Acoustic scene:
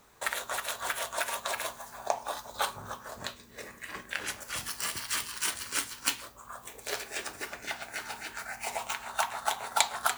restroom